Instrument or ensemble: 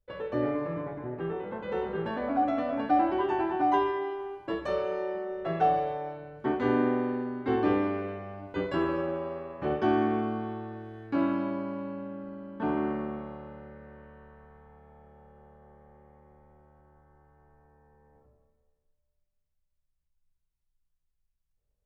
solo piano